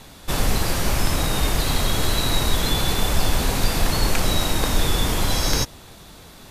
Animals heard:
Black-capped Chickadee, Northern Parula, Winter Wren